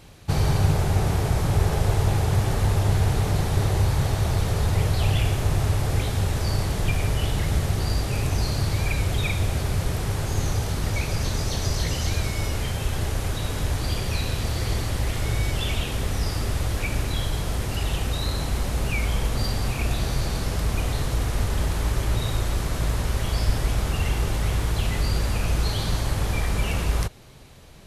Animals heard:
Gray Catbird, Ovenbird, Red-eyed Vireo